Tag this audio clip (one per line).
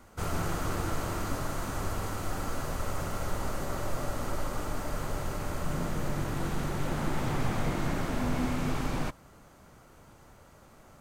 cargo
deck
carrier
ship
industrial
engine
loading
harbour